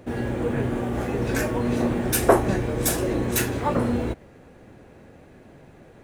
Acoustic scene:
cafe